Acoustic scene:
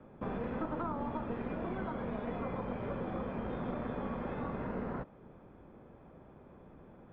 subway station